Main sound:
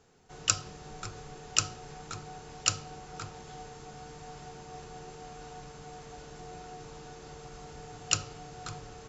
valve